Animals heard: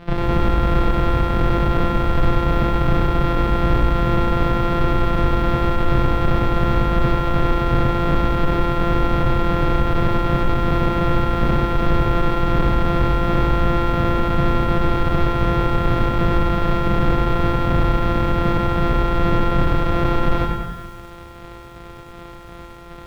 Black-throated Green Warbler, Red-eyed Vireo